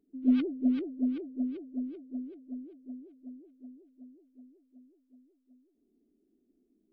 Pulsar from deep space. Ambient oneshot made with Alien Artifact VST synth. No additional filters used. I experimented with the vst's alien keypads and green spheres until I got a random result which sounded interesting imo. This sci-fi sample can be used in music, movies and games.
alien-artifact, sci-fi, oneshot, vst, ambient, space, alien, synth